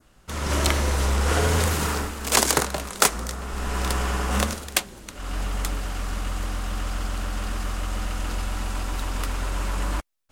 school bus truck destroy crush smash window break metal bend wreck crunch with forklift yes a forklift because why not
window, school, truck, break, destroy, metal, wreck, bend, smash, crush, bus, forklift, crunch